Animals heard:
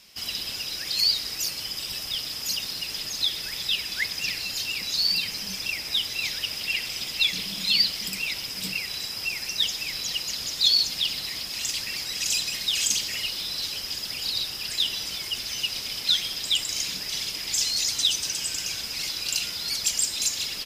Black-backed Puffback, Scarlet-chested Sunbird